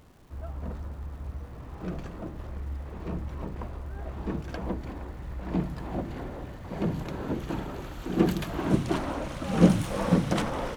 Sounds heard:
boat and water vehicle, vehicle